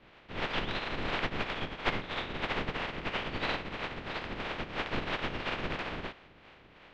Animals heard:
Apapane, Iiwi